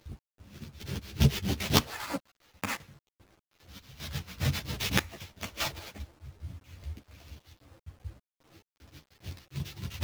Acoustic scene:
kitchen